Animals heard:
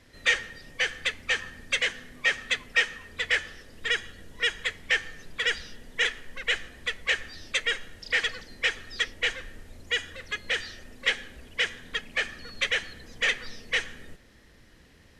Erckel's Francolin, Warbling White-eye